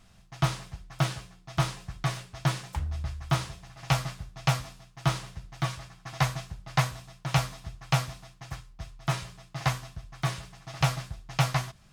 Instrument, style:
drum kit, neworleans